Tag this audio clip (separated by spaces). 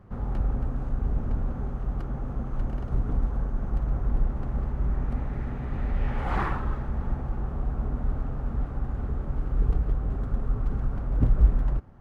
Car Driving Engine Highway Motorway Passing SUV Travel